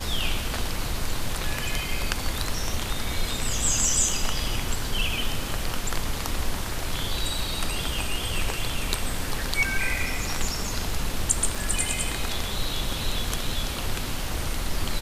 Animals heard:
Bay-breasted Warbler, Black-throated Blue Warbler, Black-throated Green Warbler, Red-eyed Vireo, Unknown Mammal, Veery, Wood Thrush, Yellow-rumped Warbler